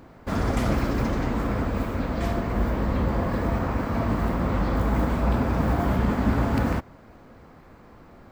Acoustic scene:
residential area